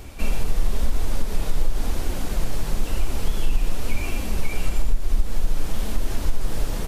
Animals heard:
American Robin, Hermit Thrush